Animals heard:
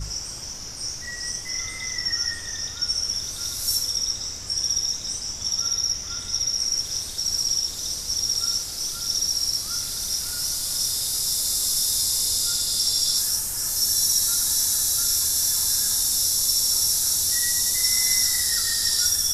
Amazonian Grosbeak, Black-faced Antthrush, Plain-winged Antshrike, Thrush-like Wren, White-throated Toucan